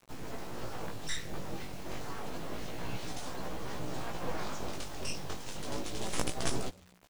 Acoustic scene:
crowded indoor